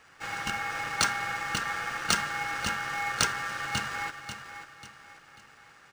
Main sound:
valve